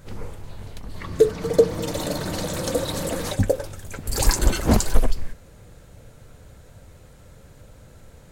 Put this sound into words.
nalévání vody
hot, water